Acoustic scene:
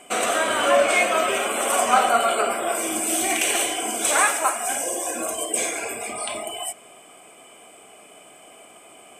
subway station